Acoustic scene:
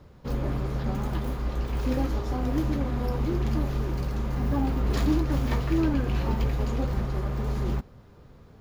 crowded indoor